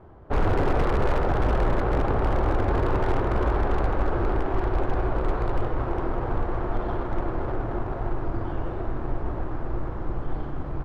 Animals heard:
Red-eyed Vireo